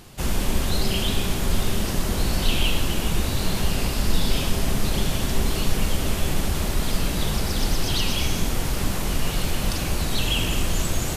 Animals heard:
Black-and-white Warbler, Black-throated Blue Warbler, Eastern Wood pewee, Red-eyed Vireo